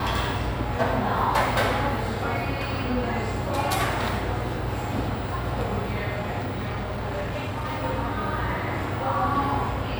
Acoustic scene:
cafe